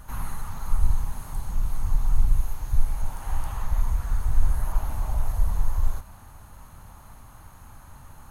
silentnight2frogonmic
More ambiance recorded with laptop and USB microphone. I set the microphone on top of a PVC tube sticking out of the ground on an empty lot in a mobile home park in Vero Beach to record the critters and passing traffic and walked away for a while. When I returned I grabbed the microphone and walked a few hundred feet back to a lit area and realized a large slimy tree frog had grabbed on to the microphone at sometime during the recording. I cannot determine what sounds if any were made by that frog but a full investigation is underway.
ambience, animals, atmosphere, field-recording, night